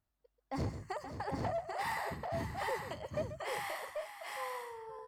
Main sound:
laughter